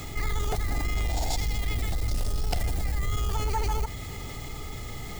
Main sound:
mosquito